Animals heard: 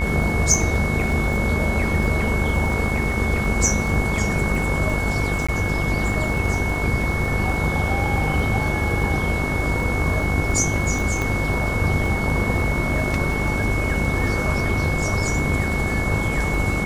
Rufous-capped Warbler, Rufous-naped Wren